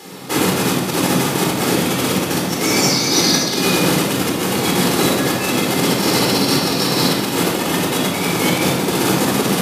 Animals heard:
Chestnut-sided Warbler, Pine Warbler, Tufted Titmouse, Wood Thrush